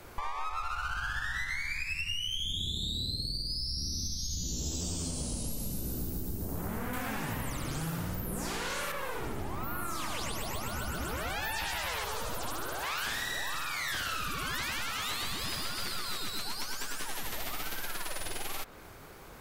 Weird chirp
After some time with messing around with an audio expression evaluator just with some basic trigonometry sin and cos expressions I came up with this. Not sure what to call it but it has a creepy effect to it. Hopefully someone will get use out of it.
The expershion that was used was
"sin(2*pi*(100*9.78399 + (exp(9.78399*ln(200-100)/10)-1)))"
of course this is the raw sound i edited it and ran it through some filters as well.